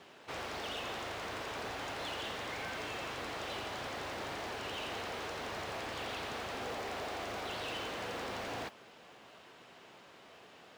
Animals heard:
Red-eyed Vireo